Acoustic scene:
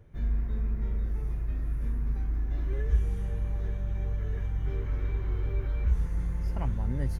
car